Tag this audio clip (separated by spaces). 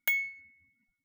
note metal sample toy musicbox clean